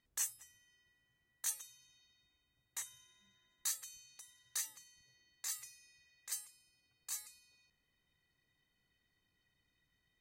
Mysounds LG-FR Imane-diapason
Sounds recording from Rennes
CityRings, Rennes, France